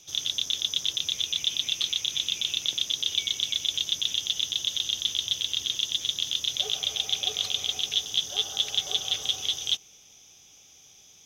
A recording made in July around 7:00 at night near a huge man-made lake. The ever-present insects are there, but overshadowed by the peepers. 13 seconds in a dog barks off in the distance and the echo is just incredible. 24 seconds into the recording is the classic call of the Red-Wing blackbird. Made with Samson C0-2 stereo microphones feeding a Zoom H4N recorder.
ambience, field-recording, insects, nature, peaceful, peepers, Red-wing-blackbird, Summer